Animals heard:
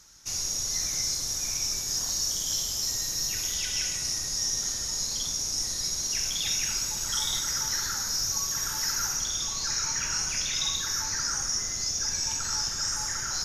Black-faced Antthrush, Buff-breasted Wren, Hauxwell's Thrush, Thrush-like Wren